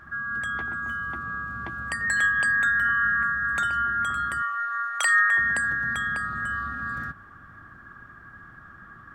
wind chimes
foley, sfx, sounddesign